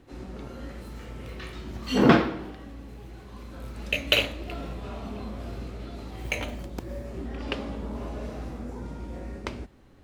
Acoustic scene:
restaurant